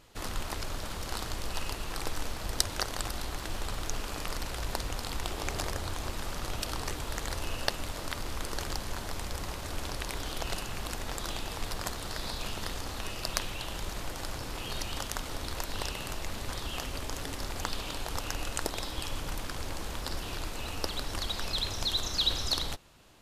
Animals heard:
Ovenbird, Red-eyed Vireo